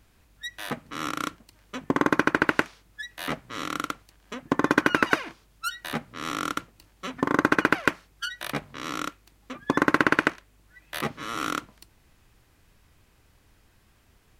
creaking rockingchair 1
The sound of a creaky rocking chair
chair, creaky, creaky-rocking-chair, furniture, rocking-chair, squeaky